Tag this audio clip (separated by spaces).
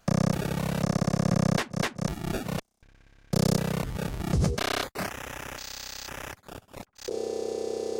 android art artificial bit command computer console cyborg databending droid drum error experiment failure game Glitch machine rgb robot robotic space spaceship system virus